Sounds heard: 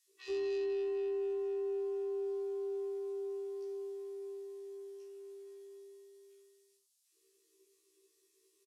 bell